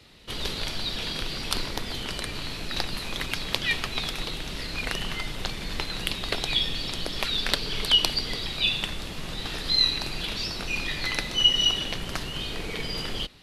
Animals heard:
Hawaii Amakihi, Iiwi, Red-billed Leiothrix